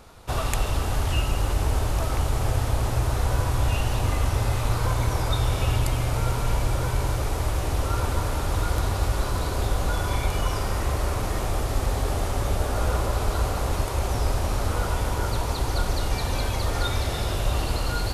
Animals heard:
Canada Goose, Common Grackle, Red-winged Blackbird, Swamp Sparrow, Wood Thrush